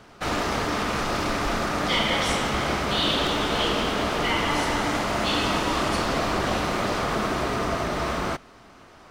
On the way home, I made a few recordings. In this one you can hear the train before mine as it leaves, it sounds pretty interesting. Mono.
catalunya-express, charging, field, futuristic, laser, leaving, minidisc, mz-r50, platform, recording, speed, train